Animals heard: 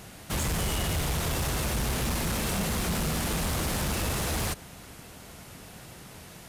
Hermit Warbler, Red-breasted Nuthatch